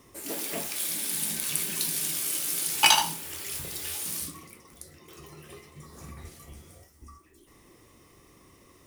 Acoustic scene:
restroom